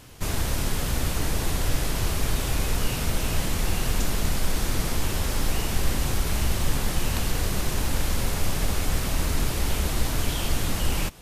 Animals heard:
Black-throated Green Warbler, Scarlet Tanager